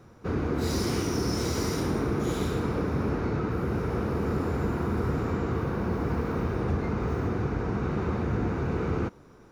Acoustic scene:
subway